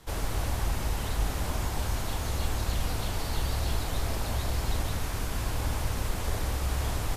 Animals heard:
Black-and-white Warbler, Common Yellowthroat, Ovenbird, Red-eyed Vireo